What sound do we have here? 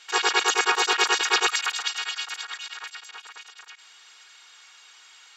A bionic man-like effect
Created in QTractor with Calf organ and C* Scape stereo delay.
Processed in Audacity to speed up velocity, added a tremolo inverse sawtooth effect, and tremolo sawtooth effect to increase ducking at a frequency, and added fade in and out.
This is probably closer to the original.
slowmotion, slow, bionic, jump, motion, air